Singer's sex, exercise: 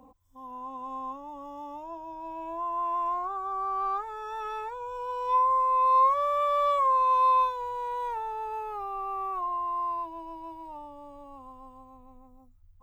male, scales